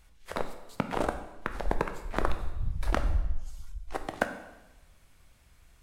Multiple snow footsteps, some wind.